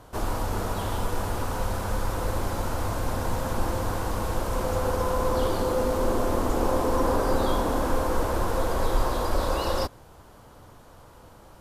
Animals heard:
Blue-headed Vireo, Ovenbird